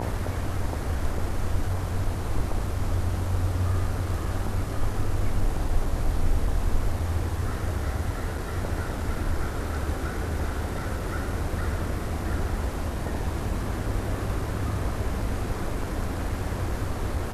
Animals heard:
American Crow